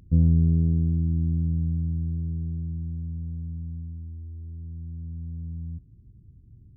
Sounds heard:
bass guitar, guitar, plucked string instrument, musical instrument, music